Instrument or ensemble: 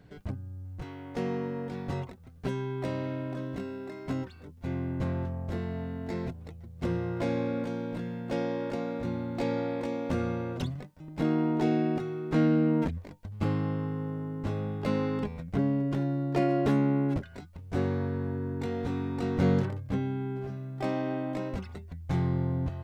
acoustic guitar